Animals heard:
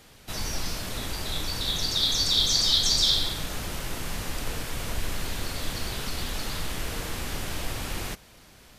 Canada Warbler, Ovenbird